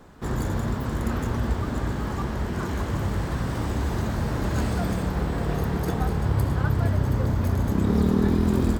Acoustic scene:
street